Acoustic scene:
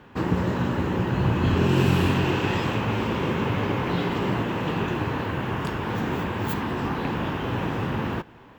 residential area